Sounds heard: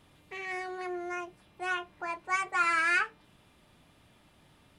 speech, human voice